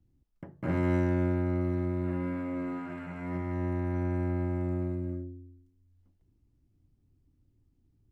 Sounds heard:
bowed string instrument, musical instrument, music